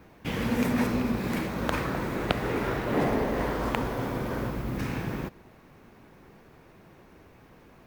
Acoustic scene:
elevator